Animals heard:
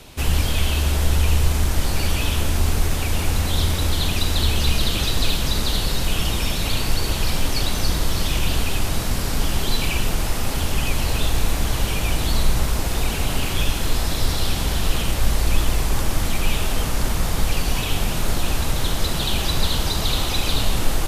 Indigo Bunting, Ovenbird, Red-eyed Vireo